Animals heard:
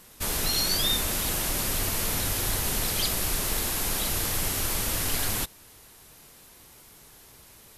Hawaii Amakihi, House Finch